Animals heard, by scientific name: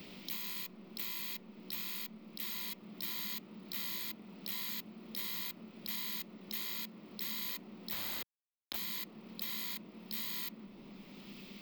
Pseudosubria bispinosa